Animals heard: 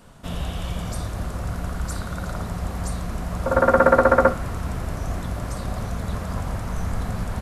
European Starling, Red-winged Blackbird, unidentified bird